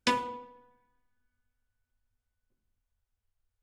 Tiny little piano bits of piano recordings
sound, live, sounds, noise, horndt, marcus, piano